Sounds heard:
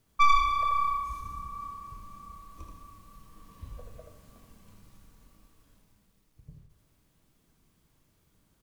piano, keyboard (musical), musical instrument, music